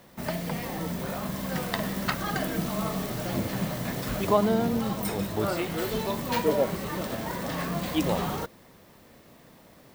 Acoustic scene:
restaurant